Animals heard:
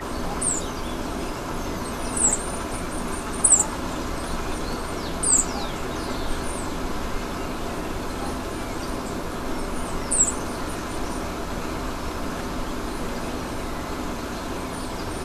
Chestnut-capped Brushfinch, Rufous-collared Sparrow